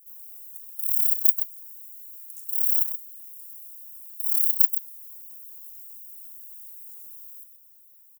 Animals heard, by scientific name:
Rhacocleis germanica